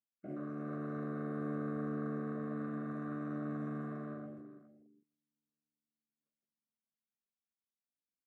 overall quality of single note - cello - D2
Part of the Good-sounds dataset of monophonic instrumental sounds.
instrument::cello
note::D
octave::2
midi note::26
good-sounds-id::1942
dynamic_level::mf
cello, D2, multisample, neumann-U87, single-note